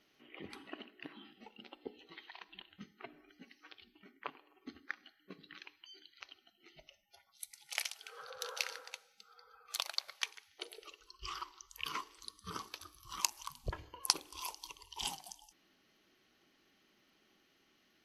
Candy Bar Mastication
Candy unwrapped and eating with mouth closed and open
Wrapper, Masticate, MUS, SAC, swallow, GARCIA, Mastication, food, Candy, Chew, Chewing